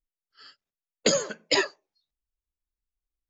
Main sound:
cough